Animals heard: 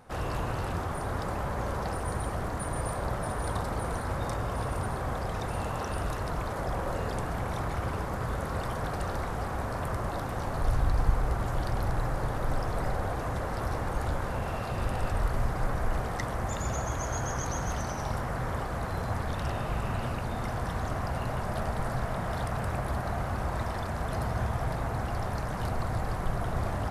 Downy Woodpecker, Tufted Titmouse